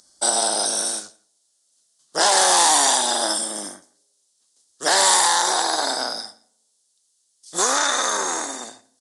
Angry Man
I burnt my food today. Then there was annoying music in the courtyard. ARRRGH!
Recorded with Zoom H2. Edited with Audacity.
ARGH, grumpy, hating, male, roar, shout, violence